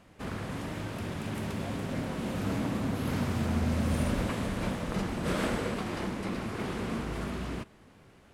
Street City Traffic Busy London Close Perpective
Busy, City, Close, London, Perspective, Street, Traffic